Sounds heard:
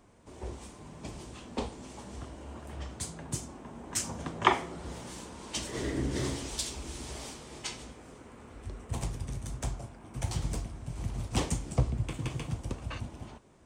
footsteps, keyboard typing, light switch